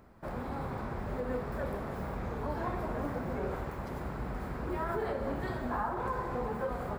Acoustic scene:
subway station